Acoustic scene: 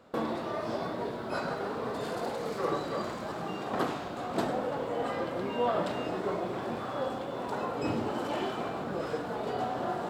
crowded indoor